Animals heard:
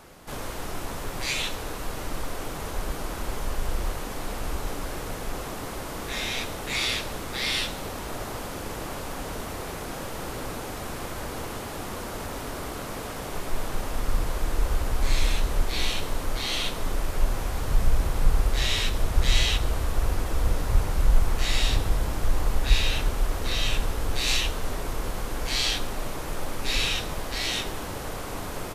Steller's Jay